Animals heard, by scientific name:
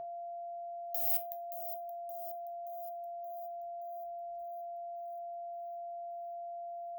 Isophya obtusa